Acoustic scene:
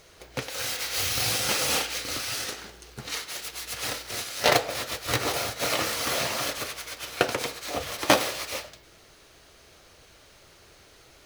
kitchen